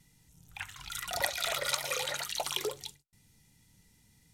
running water drops-02
hand-made running water drops on water of a sink
this one is a water flow
recorded with sony MD recorder and stereo microphone